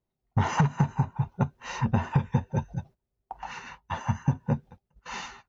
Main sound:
laughter